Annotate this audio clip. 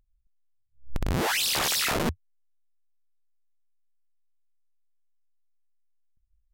sound synthesis made from ChucK programming language.
the model is a connection from an impulse generator to 40 digital filters to 40 delay lines
and set feedback between each delay lines.
each delay lines's delay time and cutoff frequency is random.
but there was an error in the calculation and the output value overflows.
and this create a chaotic behavior in this sample.
this one rises quickly, goes into chaos for a bit,
then falls down into silence